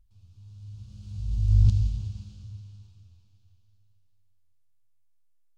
amber bass 03, incoming
i worked out these 3 variations of the same bass sample, all very deep low frequency. should be suitable for minimal techno or ambient, and it is useless for small amps, because sound is of very low freq.
bass-ambient, clean-bass, low-bass, nice-bass, sub-bass